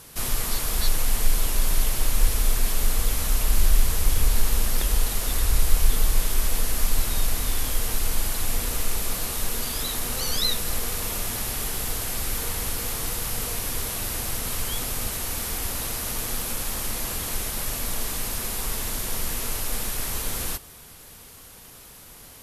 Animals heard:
Hawaii Amakihi, House Finch